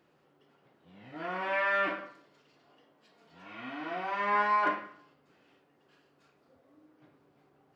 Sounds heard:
livestock and farm animals and working animals, animal